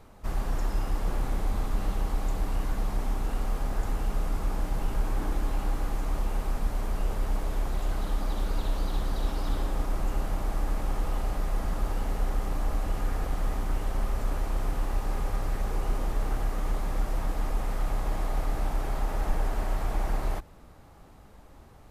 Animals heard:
Ovenbird, Red-winged Blackbird